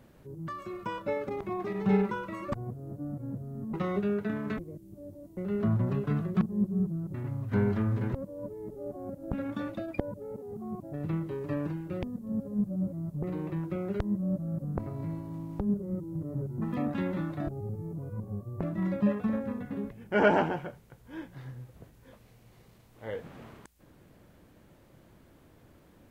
guitar tape techniques
guitar recorded on tape, then cut and spliced
A, tape, guitar